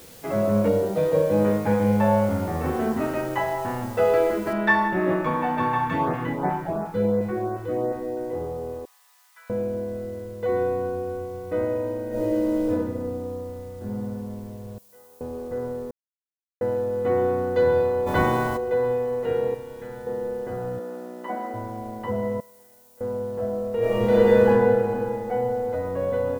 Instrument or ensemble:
solo piano